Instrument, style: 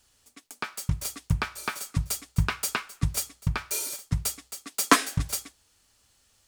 drum kit, latin